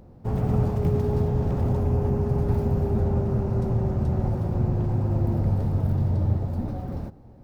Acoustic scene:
bus